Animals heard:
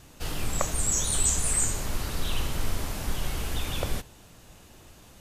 Blackburnian Warbler, Red-eyed Vireo